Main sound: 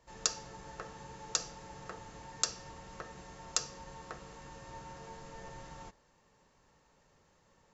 valve